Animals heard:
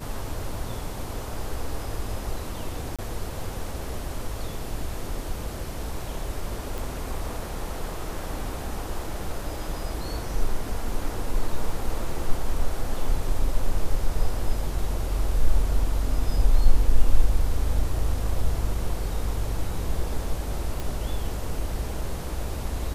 Black-throated Green Warbler, Blue-headed Vireo, Ovenbird